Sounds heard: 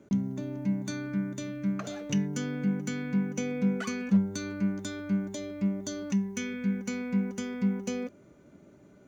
acoustic guitar, guitar, plucked string instrument, musical instrument, music